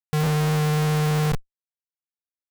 High Tom Of God Wet 019
realistic, drumset, pack, kit, set, drum